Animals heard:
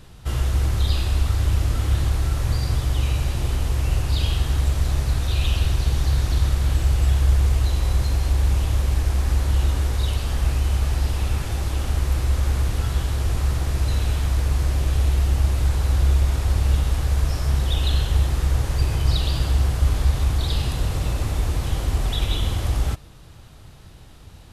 American Crow, Ovenbird, Red-eyed Vireo